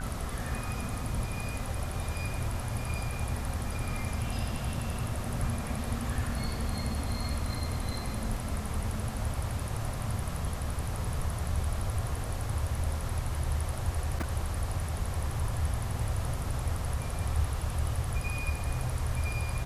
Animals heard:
Blue Jay